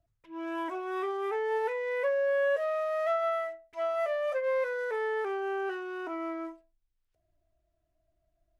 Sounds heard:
wind instrument and woodwind instrument, musical instrument, music